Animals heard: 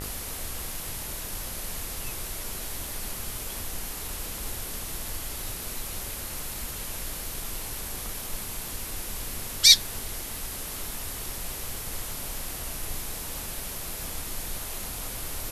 Hawaii Amakihi